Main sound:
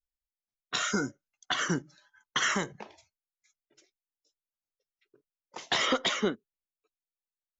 cough